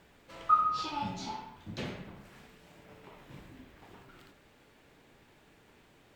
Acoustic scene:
elevator